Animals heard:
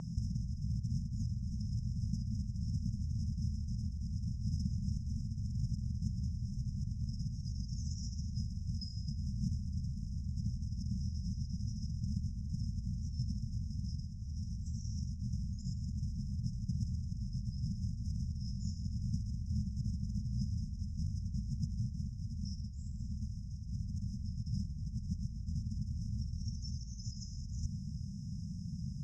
American Crow, Black-capped Chickadee, Chestnut-sided Warbler, Gray Catbird, Ovenbird